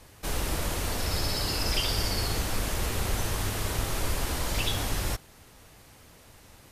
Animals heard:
Orange-crowned Warbler, Western Tanager